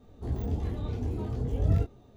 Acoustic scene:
residential area